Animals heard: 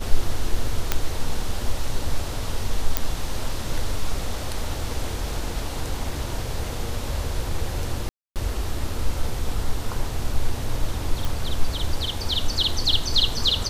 Ovenbird